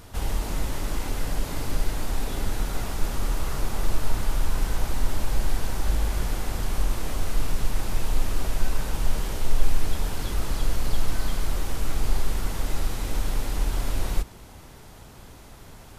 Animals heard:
American Crow, Ovenbird